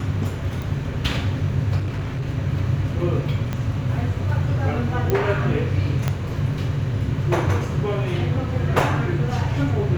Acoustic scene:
restaurant